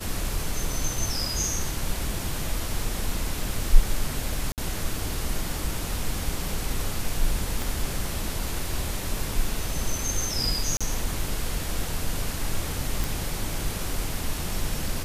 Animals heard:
Black-throated Green Warbler